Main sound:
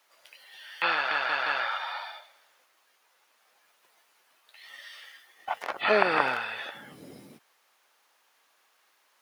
sigh